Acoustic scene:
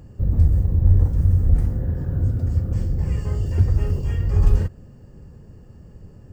car